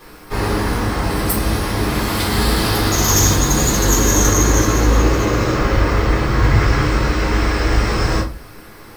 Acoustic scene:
street